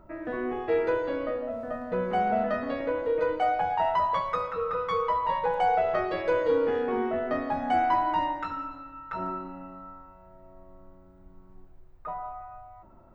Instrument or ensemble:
solo piano